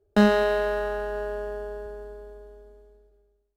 Sampling of my electro acoustic guitar Sherwood SH887 three octaves and five velocity levels